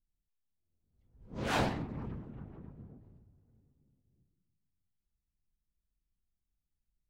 The typical sound heard in space chases when a spaceship passes at high velocity. Can be used for projectiles flying by at high speed too.